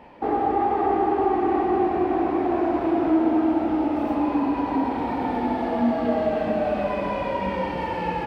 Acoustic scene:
subway station